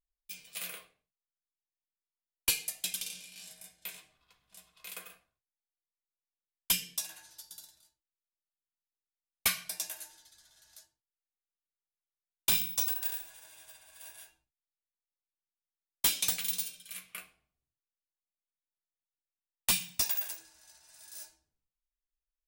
Falling Coins
cash, coins, fallen, money, picking